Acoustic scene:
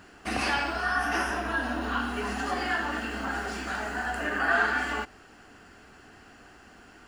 crowded indoor